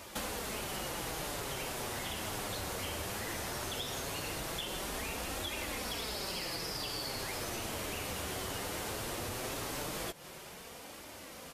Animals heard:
Black-headed Grosbeak, Hermit Warbler, Orange-crowned Warbler